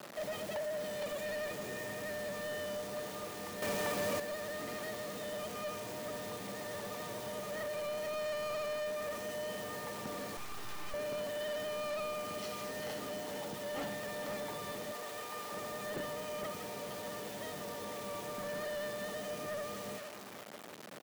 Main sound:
mosquito